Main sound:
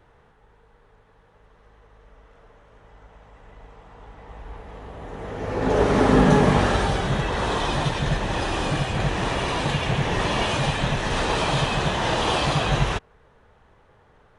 train